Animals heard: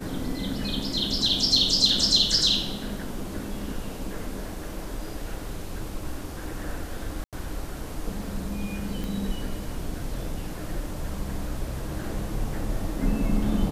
Hermit Thrush, Ovenbird, Red-winged Blackbird